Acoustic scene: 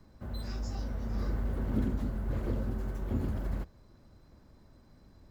bus